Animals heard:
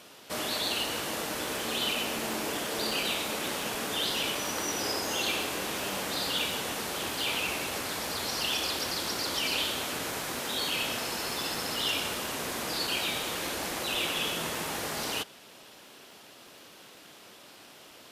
Black-throated Green Warbler, Ovenbird, Pine Warbler, Red-eyed Vireo